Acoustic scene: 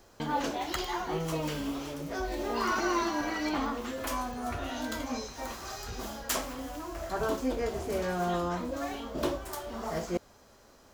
crowded indoor